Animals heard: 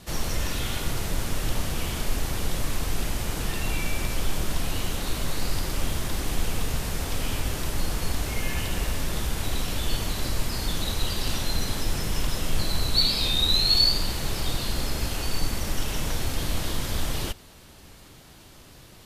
Black-throated Blue Warbler, Eastern Wood pewee, Ovenbird, Red-eyed Vireo, Winter Wren, Wood Thrush